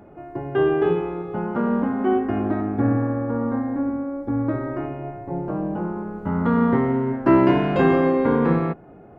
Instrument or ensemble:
solo piano